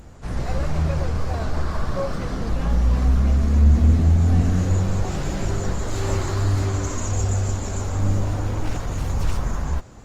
A simulation of the ATI System HPSS-16 Siren seen across the city of Nashville, TN with simulated scanner plus activation DTMF.